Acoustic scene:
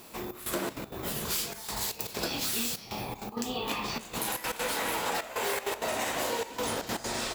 elevator